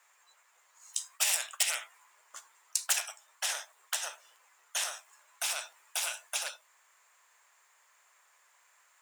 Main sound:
cough